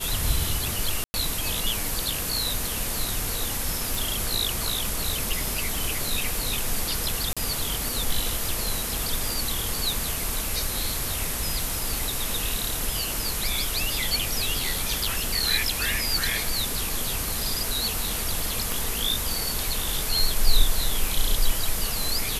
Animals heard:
Chinese Hwamei, Eurasian Skylark, Hawaii Amakihi